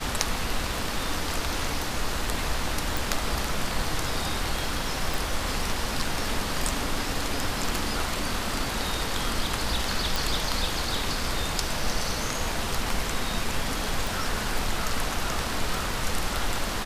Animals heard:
American Crow, Black-capped Chickadee, Black-throated Blue Warbler, Ovenbird